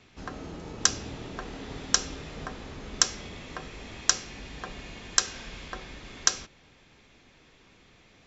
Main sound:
valve